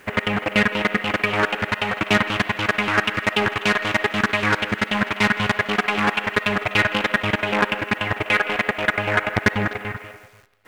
gap filla
synth riff i created to "fill the gaps" in my hard trance track
synth, loop, hard, trance, processed